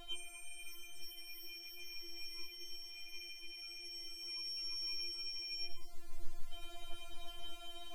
violin arco non vibrato